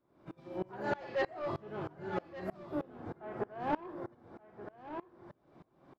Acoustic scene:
crowded indoor